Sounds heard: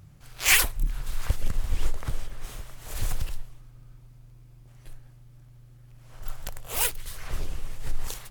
zipper (clothing), domestic sounds and home sounds